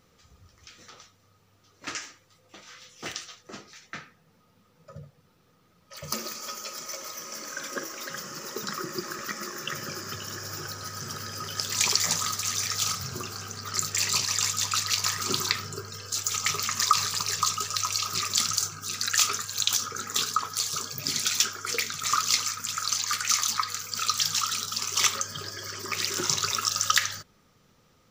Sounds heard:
footsteps, running water